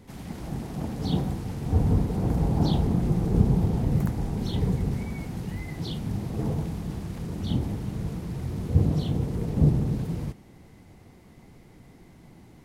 July thunderstorm in a suburb of Inverness. You can hear rain, birdsong, occasional passing car and rumbling thunders. The thunder gets very rumbly and bassy and I like it like that.